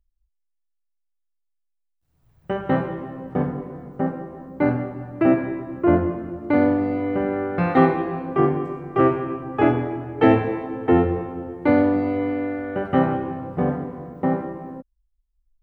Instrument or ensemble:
solo piano